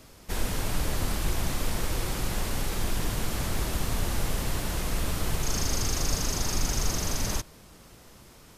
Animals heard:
Blue Jay, Red Squirrel